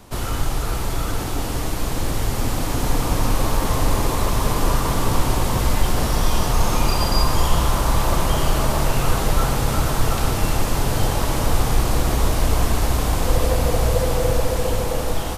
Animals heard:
American Crow, Black-throated Green Warbler, Scarlet Tanager